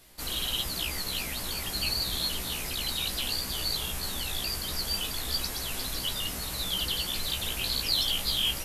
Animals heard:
Eurasian Skylark